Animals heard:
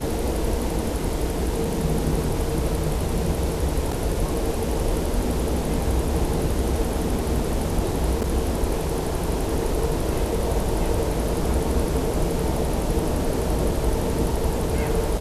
White-breasted Nuthatch